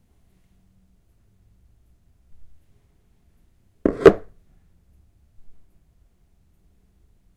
jar and ceramic set down
Foley recording, setting down and picking up a glass jar and a ceramic tile.
set, glass, jar, foley, down, ceramic, counter